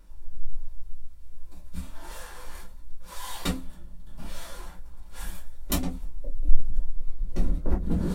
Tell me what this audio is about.
Push-up blinds on a window being open and shut, occasionally rattling against the frame
blind, blinds, rattle, window, pane, open, clatter